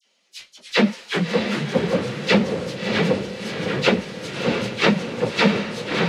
Tight snare Beat 155bpm
shakers, electronic, drum, bpm, 155, tight, hi-hat, snare, rhythm, hip-hop, beat, breakbeat, drums, hard, loop, kick, slow, drumloop